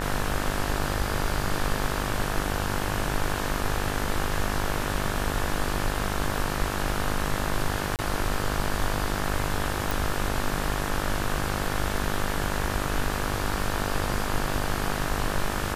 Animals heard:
Dark-eyed Junco